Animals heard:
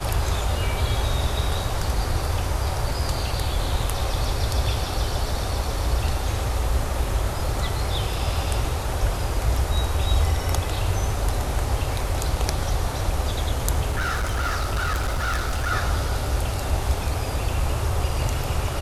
American Crow, Gray Catbird, Northern Flicker, Red-winged Blackbird, Song Sparrow, Swamp Sparrow, Wood Thrush, Yellow-bellied Sapsucker